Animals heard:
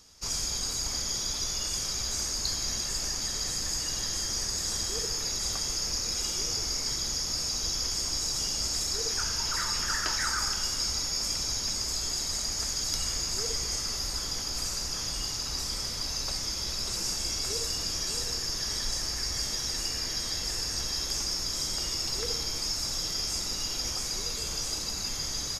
Amazonian Motmot, Hauxwell's Thrush, Thrush-like Wren, unidentified bird